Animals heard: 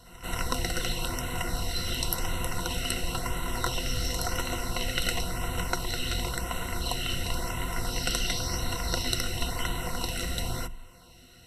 Chestnut-sided Warbler, Red-eyed Vireo